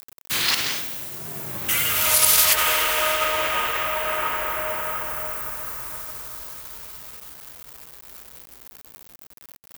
Hit To Explode Game
This is a sound we created to show how simple instruments can make wonderful sounds. All of the sounds it took to make this effect were made in FL Studio by
hip-hop-instrumentals, scoring, soundesign, synthesizer, video-game-music